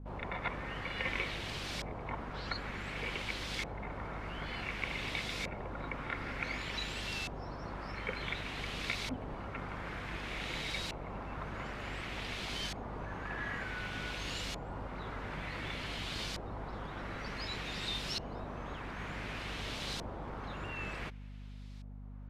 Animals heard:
Blue-naped Mousebird, Meyer's Parrot, Red-cheeked Cordonbleu, Red-rumped Swallow, Superb Starling